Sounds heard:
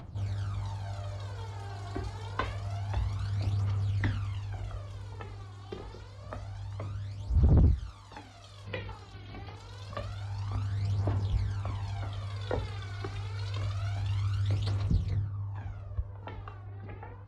footsteps, microwave, running water